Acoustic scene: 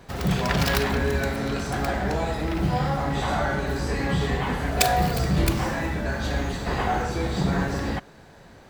restaurant